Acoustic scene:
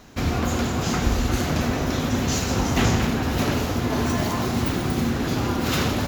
subway station